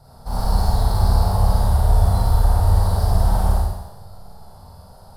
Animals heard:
American Goldfinch